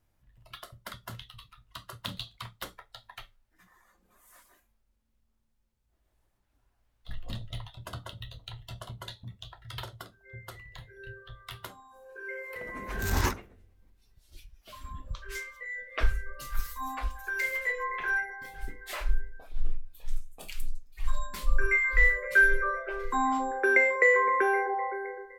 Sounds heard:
footsteps, keyboard typing, phone ringing